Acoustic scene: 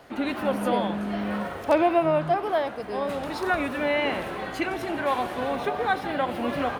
crowded indoor